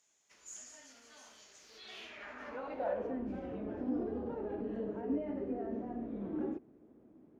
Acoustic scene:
subway station